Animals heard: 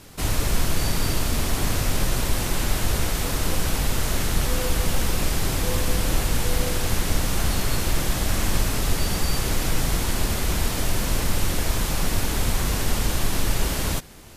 Black-throated Green Warbler